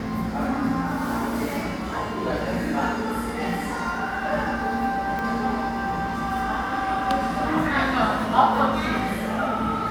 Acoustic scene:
crowded indoor